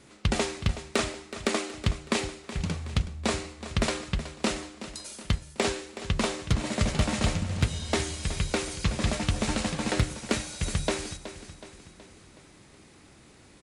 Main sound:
drums